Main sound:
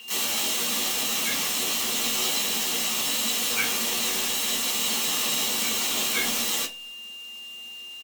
sigh